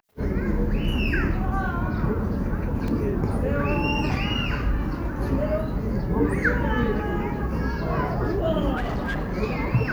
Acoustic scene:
park